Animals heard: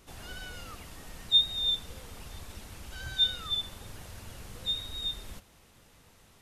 Red-backed Scrub-Robin